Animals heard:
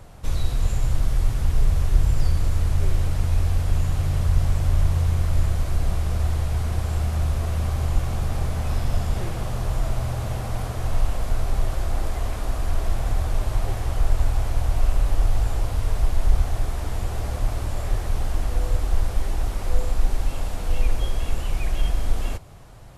American Robin, Gray Catbird, Mourning Dove